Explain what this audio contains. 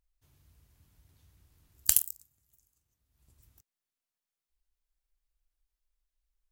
I'm a student studying sound and I and recording sounds this is one of the recordings.
This sound is a dry stick broken in half by hand.